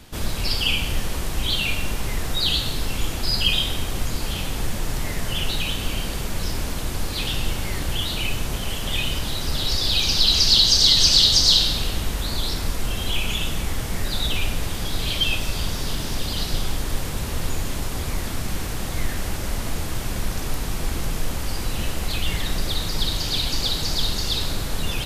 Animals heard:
Ovenbird, Red-eyed Vireo